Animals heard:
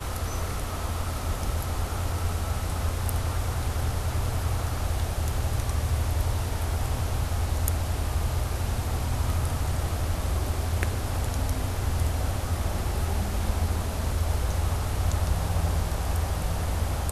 Canada Goose